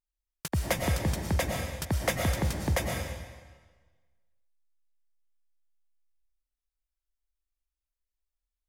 semiQ dnb dr 015
This is part of a dnb drums mini pack all drums have been processed and will suite different syles of this genre.
bass, beat, break, breakbeat, dance, dnb, drum, drum-loop, drums, jungle, loop